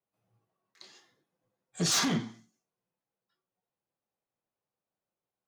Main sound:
sneeze